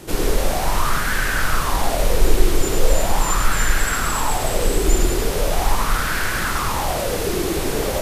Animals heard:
Golden-crowned Kinglet